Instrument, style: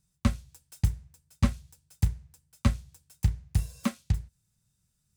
drum kit, rock